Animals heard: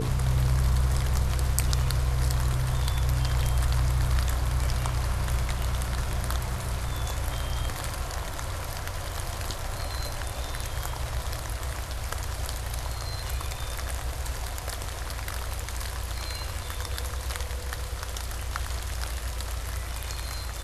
Black-capped Chickadee